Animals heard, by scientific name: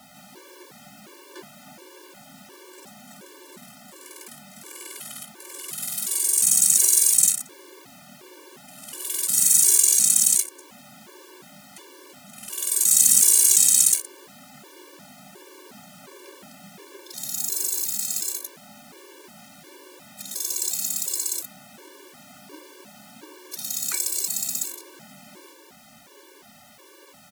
Chorthippus eisentrauti